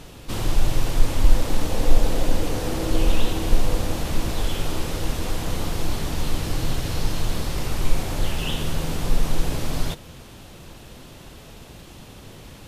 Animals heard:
Ovenbird, Red-eyed Vireo